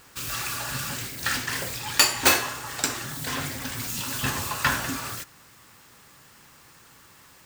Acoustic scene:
kitchen